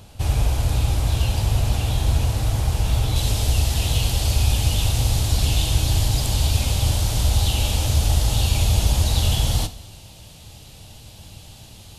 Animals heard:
Red-eyed Vireo